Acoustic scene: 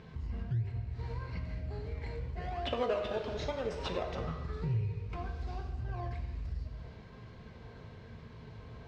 car